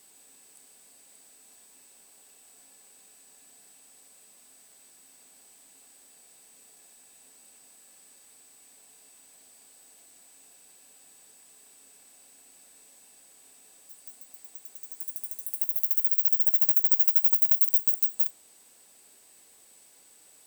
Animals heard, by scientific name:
Isophya rectipennis